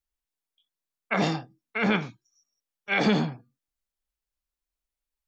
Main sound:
throat clearing